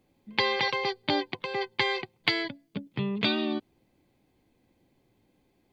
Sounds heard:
electric guitar, guitar, plucked string instrument, musical instrument, music